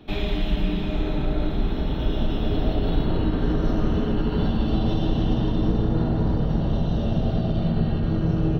the bear
star, future, sounds, radio, SUN, space, wave